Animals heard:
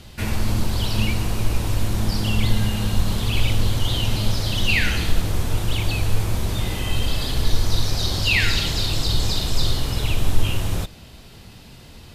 Ovenbird, Red-eyed Vireo, Scarlet Tanager, Veery, Wood Thrush